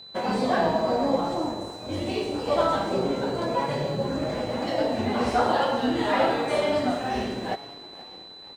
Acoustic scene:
cafe